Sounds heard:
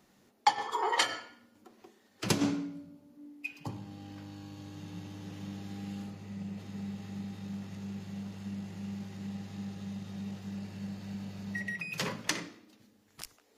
cutlery dishes, microwave